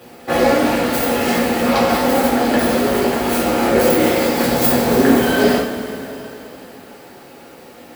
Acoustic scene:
subway station